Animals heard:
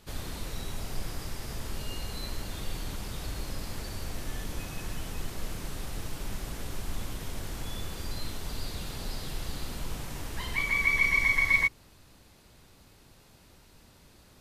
Common Yellowthroat, Hermit Thrush, Pileated Woodpecker, Winter Wren